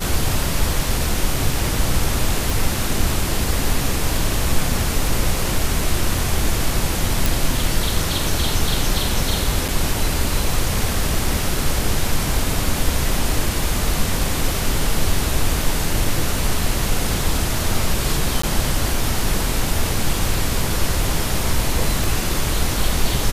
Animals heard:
Black-throated Green Warbler, Ovenbird